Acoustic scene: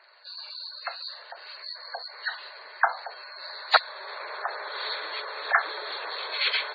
kitchen